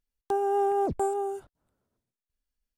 Female Vocal Glitch 2
Short samples, vocal with effect
effect, female-vocal, glitch, voice